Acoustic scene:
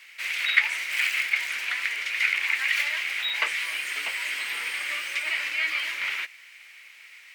bus